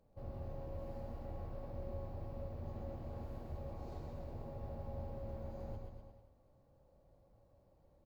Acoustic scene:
bus